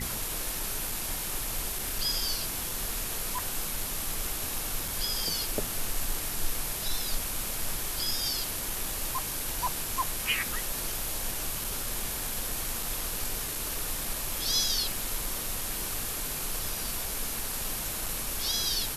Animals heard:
Chinese Hwamei, Hawaii Amakihi